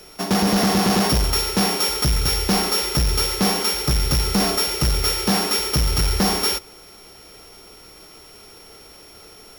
Rock drum loop
Just me messin' around on my e-drums.